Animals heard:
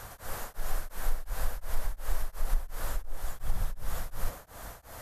Rock Wren, White-crowned Sparrow